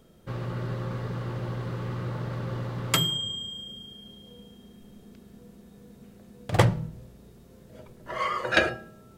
Heating up my lunch. Open microwave, put in plate, turn on microwave, wait, ding, open microwave, get food, close microwave.
Recorded with Rode NTG-2 mic into Zoom H4.
appliance, bell, ding, drone, kitchen, life, lunch, machine, microwave, plate